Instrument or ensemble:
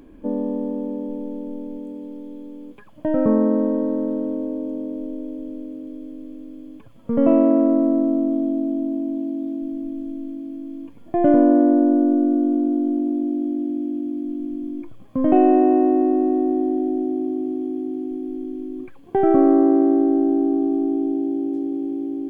electric guitar